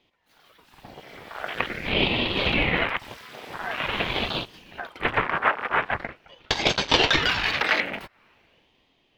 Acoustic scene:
kitchen